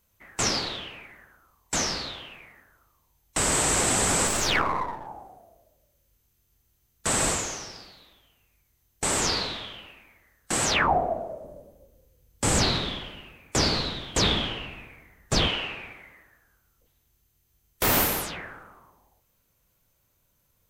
miscellaneous scifi effects I di with clavia nordlead2
synthesis, synthetic, unsorted, scifi, miscellaneous